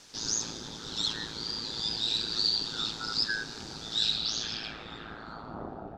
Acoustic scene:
park